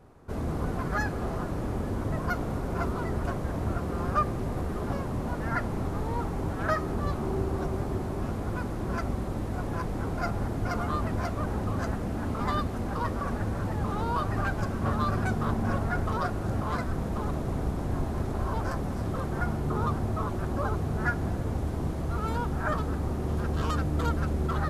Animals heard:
Canada Goose